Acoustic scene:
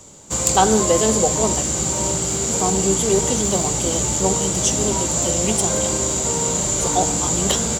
cafe